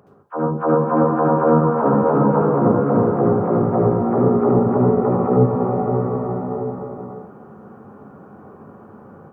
CLUB STRIP OF SAMPLES I MADE BY KRIS USING DRIVEN SNARE ON FREE SOUND ON SIMPLER A.L
club, dance, hard-techno, rave, techno, trance